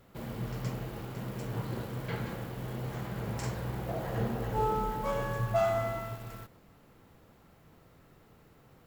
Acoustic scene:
elevator